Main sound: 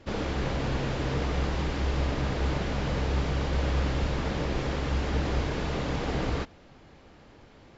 fan